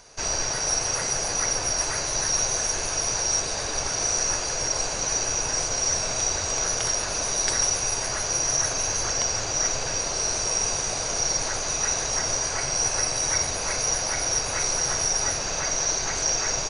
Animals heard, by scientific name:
Leptodactylus notoaktites